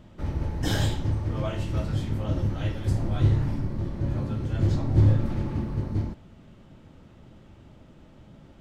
inside the 'cremallera' of núria, a little train climbing the Pyrenees mountains
here with the driver and another guy talking